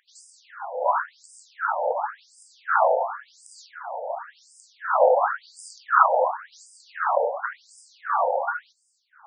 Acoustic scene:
elevator